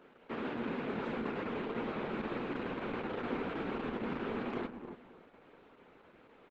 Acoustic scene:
subway